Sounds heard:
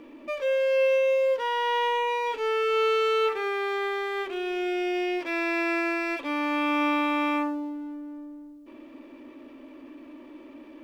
bowed string instrument, musical instrument, music